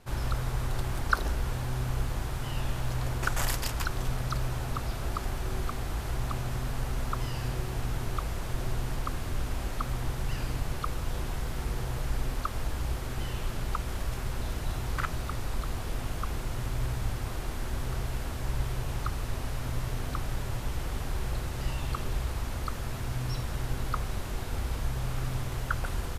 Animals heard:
Downy Woodpecker, Yellow-bellied Sapsucker